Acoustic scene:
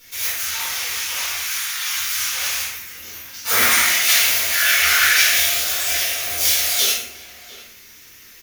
restroom